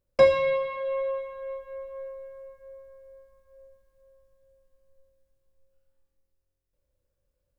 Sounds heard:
piano, keyboard (musical), musical instrument, music